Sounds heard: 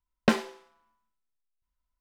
snare drum, drum, percussion, musical instrument, music